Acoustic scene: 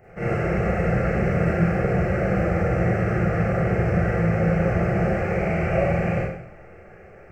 subway